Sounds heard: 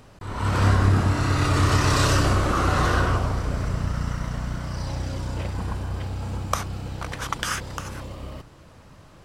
car, motor vehicle (road), vehicle